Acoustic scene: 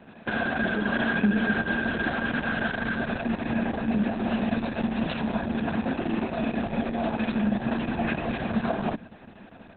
crowded indoor